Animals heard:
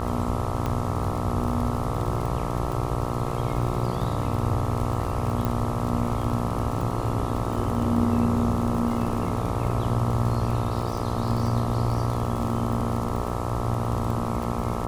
Common Yellowthroat, Gray Catbird